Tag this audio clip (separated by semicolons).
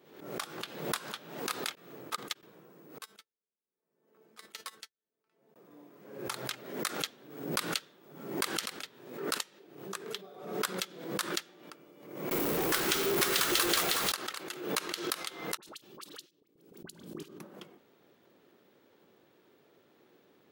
arcade; buttons; game-sound; joystick